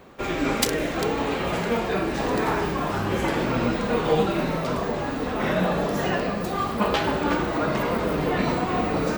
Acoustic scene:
crowded indoor